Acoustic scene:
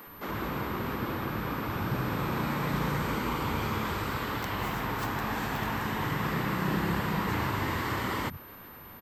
street